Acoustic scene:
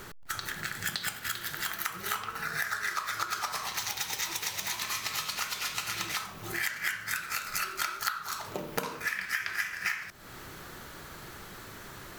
restroom